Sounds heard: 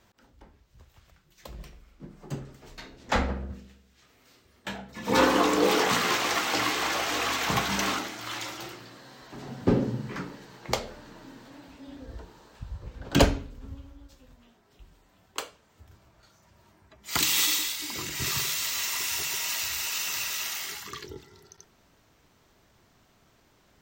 door open close, running water, toilet flushing